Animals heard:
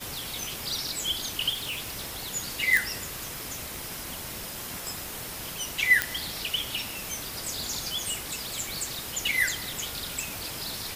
African Black-headed Oriole, Common Bulbul